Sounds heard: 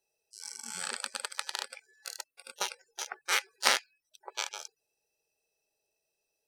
squeak